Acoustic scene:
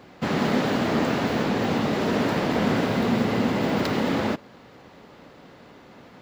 subway station